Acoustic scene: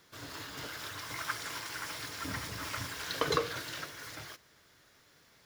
kitchen